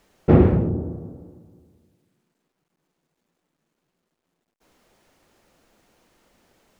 uncompressed cannon
A miniature cannon firing.
artillery, bang, bomb, boom, cannon, explosion, explosive, kaboom, pow, shot